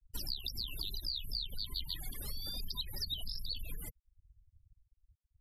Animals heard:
Eurasian Skylark